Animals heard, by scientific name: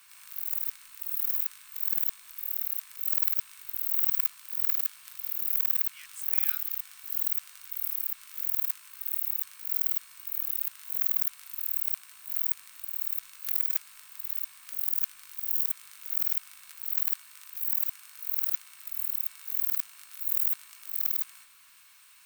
Baetica ustulata